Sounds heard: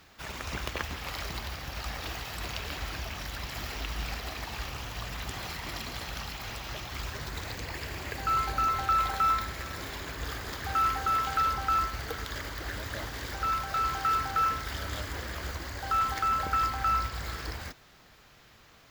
footsteps, phone ringing, running water